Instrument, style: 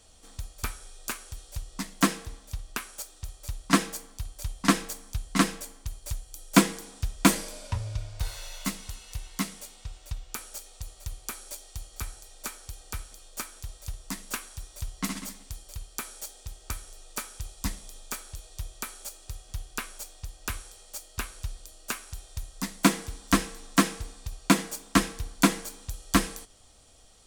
drum kit, latin